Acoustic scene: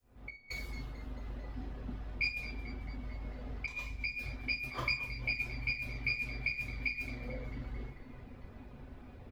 kitchen